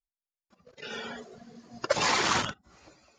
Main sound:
cough